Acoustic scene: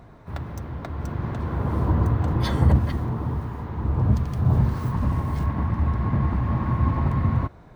car